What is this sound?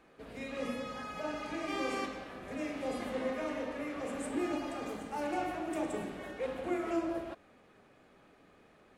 huelga banco de chile 02 - habla estudiante de la chile
Habla estudiante de la universidad de chile